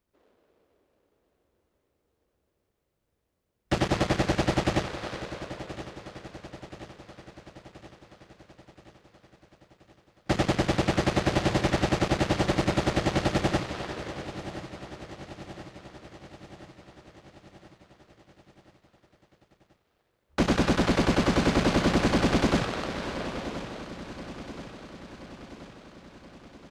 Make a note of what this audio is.
Venäläinen kk Maxim. Jykevää sarjatulta lähellä, kaikua.
Paikka/Place: Suomi / Finland / Hämeenlinna, Hätilä
Aika/Date: 01.11.1984